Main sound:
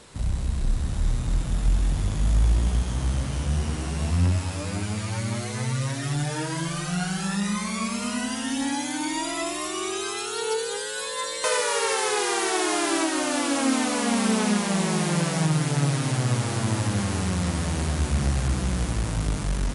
vacuum cleaner